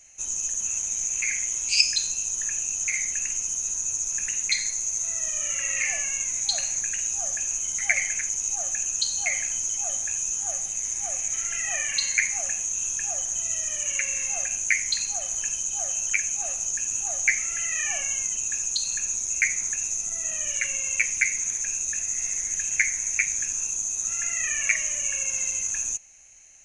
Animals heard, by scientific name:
Dendropsophus minutus, Dendropsophus nanus, Leptodactylus podicipinus, Physalaemus albonotatus, Physalaemus cuvieri, Pithecopus azureus